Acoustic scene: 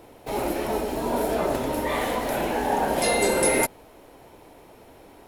subway station